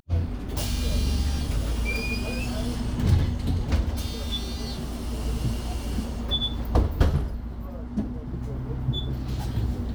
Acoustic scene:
bus